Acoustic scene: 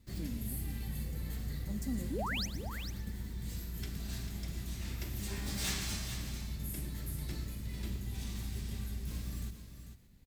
restaurant